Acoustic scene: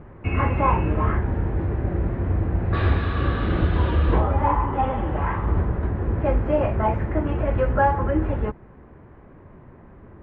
subway